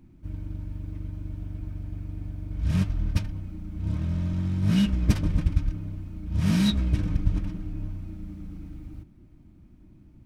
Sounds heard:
accelerating and revving and vroom, car, motor vehicle (road), vehicle, engine